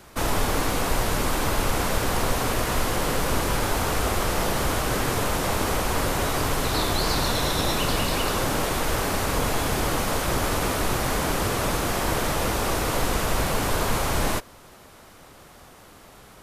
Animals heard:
Fox Sparrow